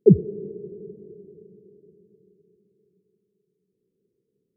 Dark Sound 2
dark, soundeffect